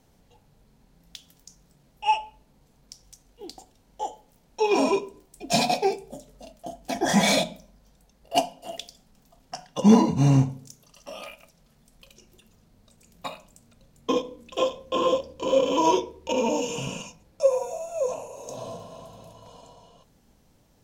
Slit Throat
I used dripping water for the blood effect.
sfx, soundeffect, troat-slice